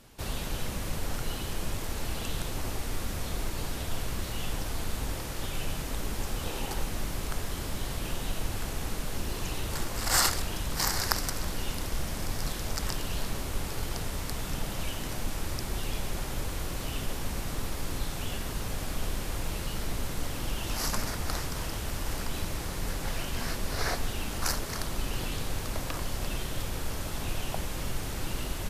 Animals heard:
Red-eyed Vireo